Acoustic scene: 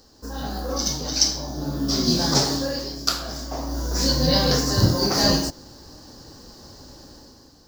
crowded indoor